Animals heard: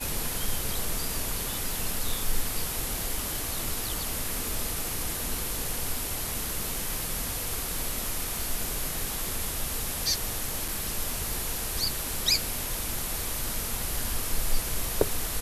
Eurasian Skylark, Hawaii Amakihi